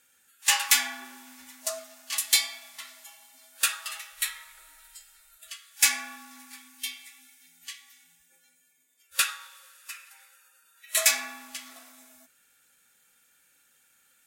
The underside of my car after ending a trip. Different parts are clicking at different rates as they cool. Kind of interesting. Might even be useful for something. Recorded with H4n and its built-in mics.